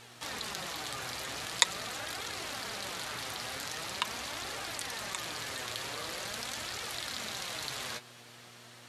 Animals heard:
Canada Goose